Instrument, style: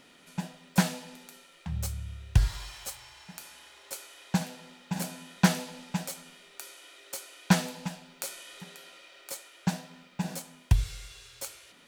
drum kit, jazz